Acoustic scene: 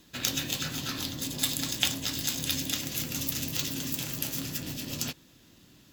restroom